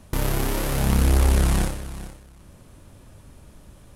This sound was created on My Korg Ms-2000 I never got around to using the sound but think it will be cool for a Drum&Bass; Track
Dirty Sounding Bass Synth
Korg Ms-2000
Bass, club, dance, drum, dub-step, house, techno, trance